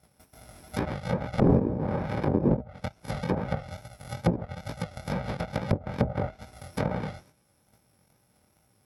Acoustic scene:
park